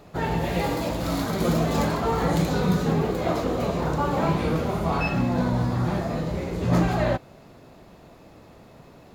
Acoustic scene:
restaurant